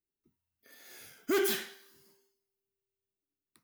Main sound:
sneeze